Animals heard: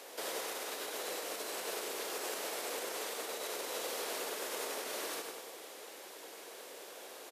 Golden-crowned Kinglet, Mountain Chickadee